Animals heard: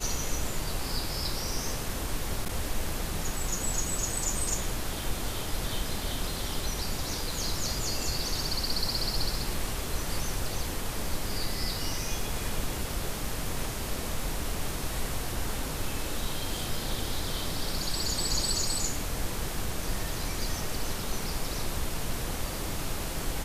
Black-throated Blue Warbler, Blackburnian Warbler, Hermit Thrush, Magnolia Warbler, Nashville Warbler, Ovenbird, Pine Warbler, Winter Wren